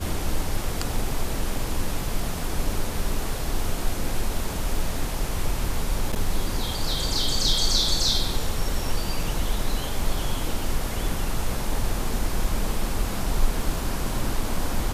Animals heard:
Black-throated Green Warbler, Ovenbird, Purple Finch